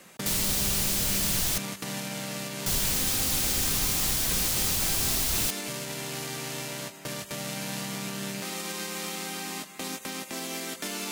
Massive Synth
A synth loop made in FL Studio.
I've actually used this same sound for a couple songs. Enjoy!
instruments, jazzy, massive, native, synth